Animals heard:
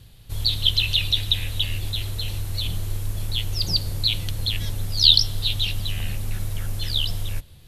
Eurasian Skylark, Hawaii Amakihi